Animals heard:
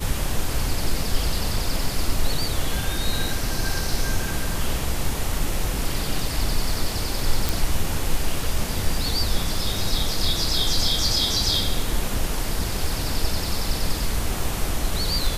Black-throated Blue Warbler, Blue Jay, Dark-eyed Junco, Eastern Wood pewee, Ovenbird